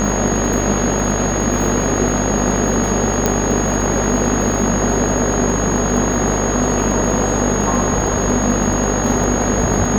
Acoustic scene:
subway station